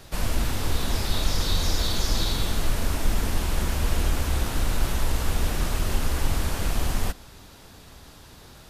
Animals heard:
Ovenbird